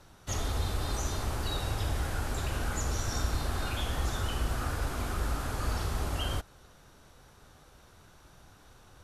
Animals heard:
Black-capped Chickadee, Gray Catbird